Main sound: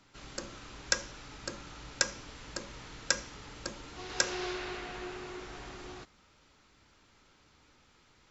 valve